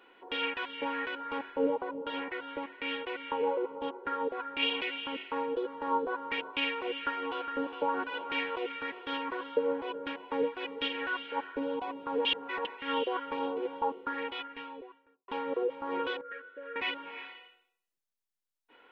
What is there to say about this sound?
Happy synth loop made with a Korg Triton. Delay and reverb added.
happy, keyboard, loop, music, synth